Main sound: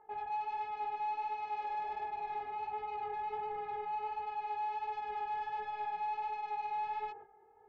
siren